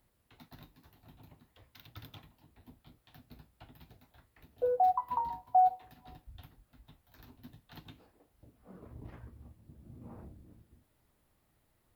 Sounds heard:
keyboard typing, phone ringing